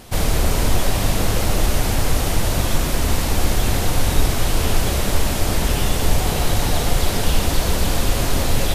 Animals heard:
Red-eyed Vireo